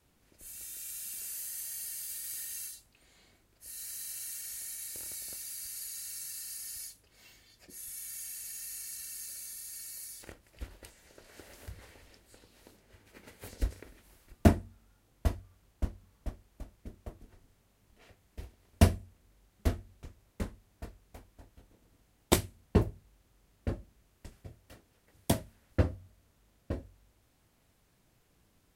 Playing with the ball. hitting, kicking and swelling. Recorded with Zoom H1 build-in stereo microphones.
ball, hit, kick